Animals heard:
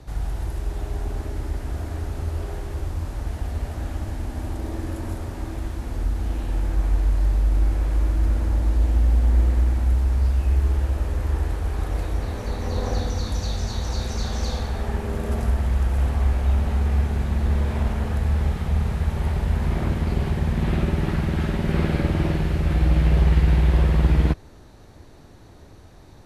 Ovenbird